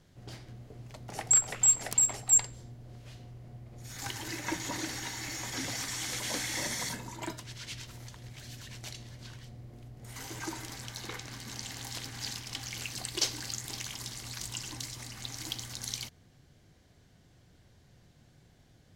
Someone washing their hands in a large bathroom, recorded close to the sink.
paper, washing, wash, dispenser, bathroom, hands, towel, water, rinse, soap